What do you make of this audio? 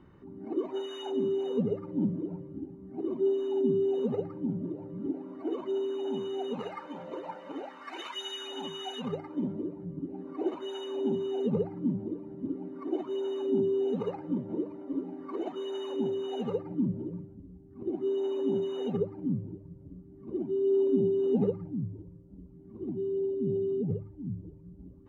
Synthetic Moan
Synthetic creature soundscape which sound as howling or moaning, a bit melancholic.
Created with Clavia Nord Modular
[note to self] Old Morpheus again (Clavia - VoiceHrip03)
creatures, melancholic, alien, synthetic, creature, electronic, howling, moaning